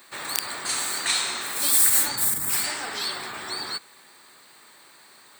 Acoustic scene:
park